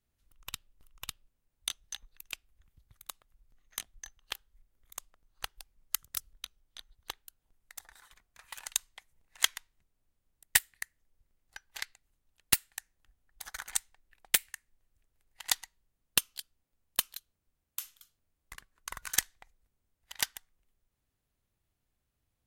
gun handling
High-quality recording of handling two handguns.
clip, gun, weapon, pistol, clicks, cock, handgun, metal, reload